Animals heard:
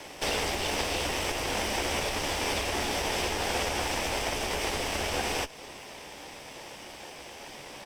Ovenbird